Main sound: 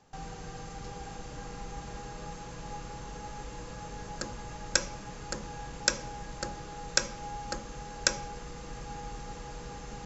valve